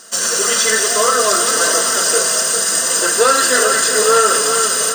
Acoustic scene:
restaurant